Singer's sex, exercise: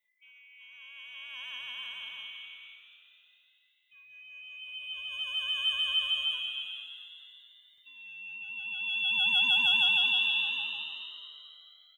female, long tones